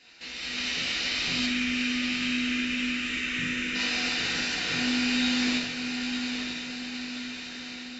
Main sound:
slide rail